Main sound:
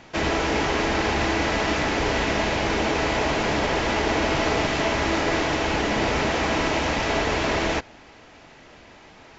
fan